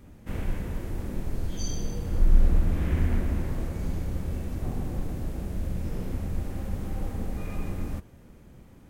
Stairs Int Amb of huge building reverberant doors lift
Doors, reverberant